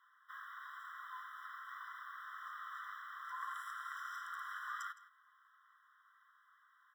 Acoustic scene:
street